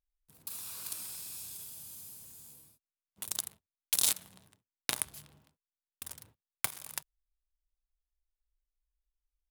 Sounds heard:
hiss